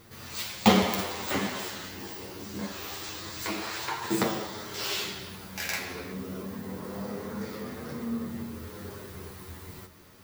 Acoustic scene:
elevator